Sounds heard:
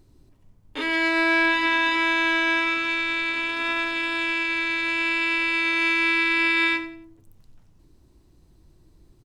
bowed string instrument, musical instrument, music